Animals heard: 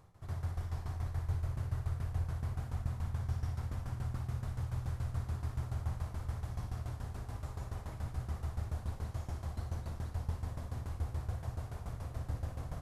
American Goldfinch